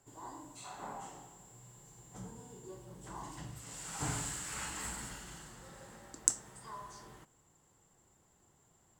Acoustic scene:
elevator